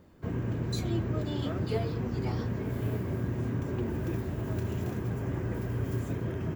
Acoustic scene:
subway